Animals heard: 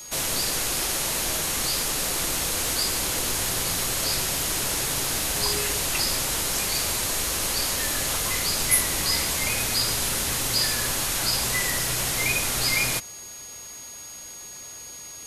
White-tipped Dove, Yellow-backed Oriole